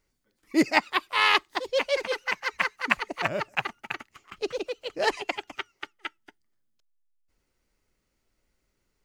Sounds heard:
laughter, human voice